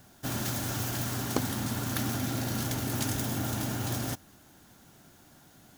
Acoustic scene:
kitchen